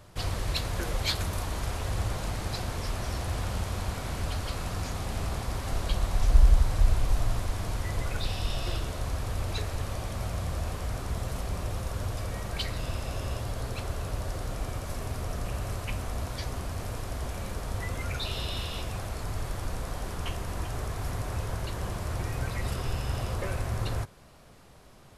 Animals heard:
Red-winged Blackbird